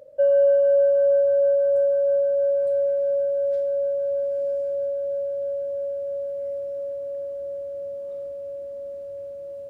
Semi tuned bell tones. All tones are derived from one bell.